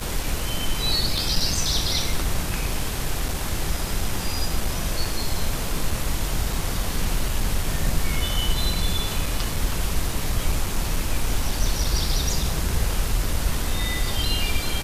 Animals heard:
Chestnut-sided Warbler, Hermit Thrush